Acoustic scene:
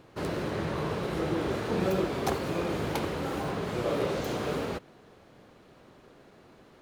subway station